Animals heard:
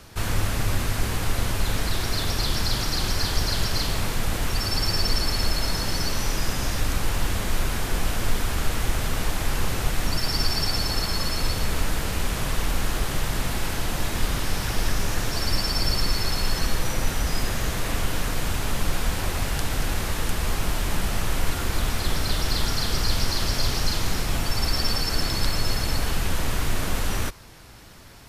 Black-throated Green Warbler, Dark-eyed Junco, Northern Parula, Ovenbird